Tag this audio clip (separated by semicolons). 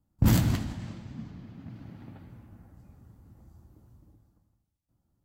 bang; bomb; boom; explode; explosion; firework; fireworks; gun; missile; rocket; war